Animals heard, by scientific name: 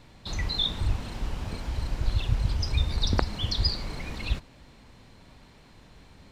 Gryllus campestris